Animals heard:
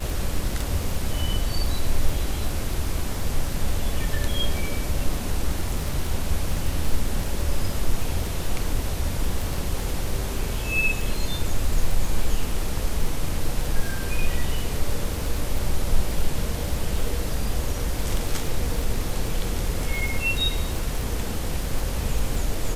Black-and-white Warbler, Hermit Thrush